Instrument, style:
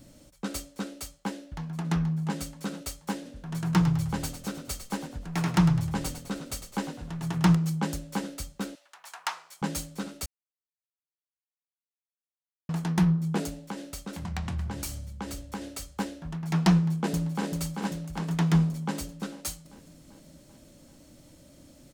drum kit, latin